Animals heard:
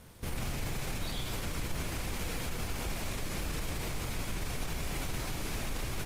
Yellow-bellied Flycatcher